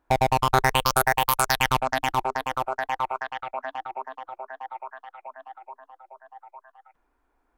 its a keeper
acid fx sweep